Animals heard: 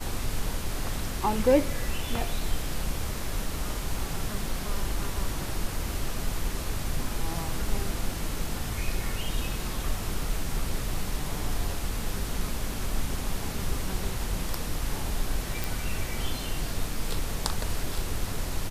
Swainson's Thrush